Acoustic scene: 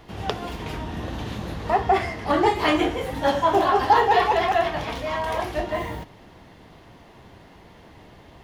cafe